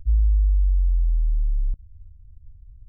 sub-bass-a1-c1
Simple beautiful sub bass, a little slide from A to C. 140 bpm, one bar in length.
A low frequency chirp generated in audacity starting at 55 and finishing at 32.7!
With the decibal set to 0. Go ahead an try loading this in and changing the decibal gain to 6. Then try changing it to -6, see how different it sounds. But you probably already knew that :)
down, bass, sub-bass, audacity, sine, tech, power-down, low, technology, sub, power, pitch-shift